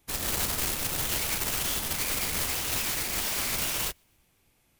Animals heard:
Rose-breasted Grosbeak, Wood Thrush